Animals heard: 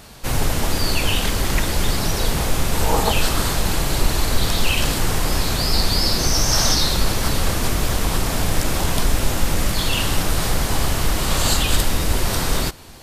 Magnolia Warbler, Northern Parula, Pine Warbler, Red-eyed Vireo